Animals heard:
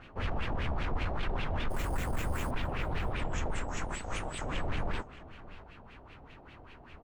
Blackburnian Warbler, Red-eyed Vireo